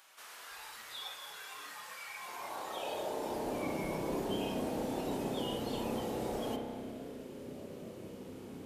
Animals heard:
American Robin, Blue-headed Vireo